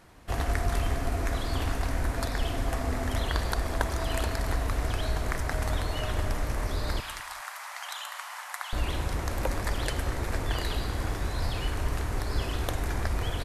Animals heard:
Eastern Wood-Pewee, Red-eyed Vireo